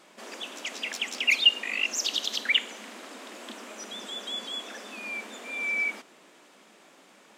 20160414 nightingale.windy.01
Nightingale singing in foreground, background with murmur of wind + stream + other birds calling. Audiotechnica BP4025 inside blimp, Shure FP24 preamp, PCM-M10 recorder. Recorded near La Macera (Valencia de Alcantara, Caceres, Spain)
field-recording, nature, birds, wind, spring, nightingale